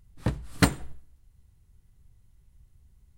Drawer Open
cabinet, open, foley, wardrobe, drawer